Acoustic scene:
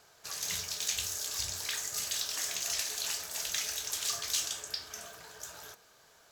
restroom